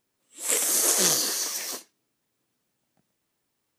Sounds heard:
respiratory sounds